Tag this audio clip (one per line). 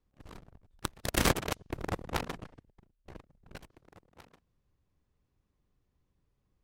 Sound
Crash
Cable
Recording